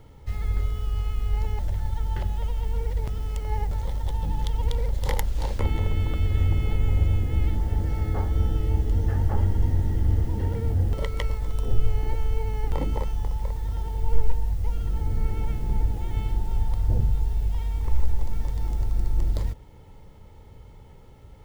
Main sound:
mosquito